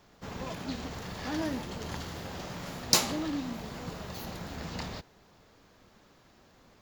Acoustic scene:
residential area